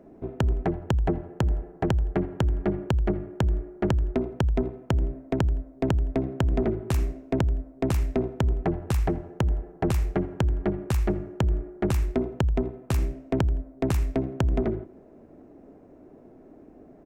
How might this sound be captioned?
Deep house loop
This sound was created using the "SURGE" synthesizer.
BPM 120
KEY E minor
EDM, Tropical, Town, Ghost, Tribal, Surge, Minimal, POP, Future